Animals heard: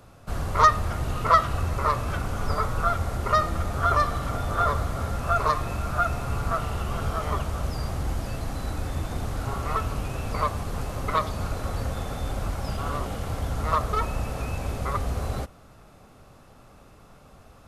Black-capped Chickadee, Canada Goose, Tufted Titmouse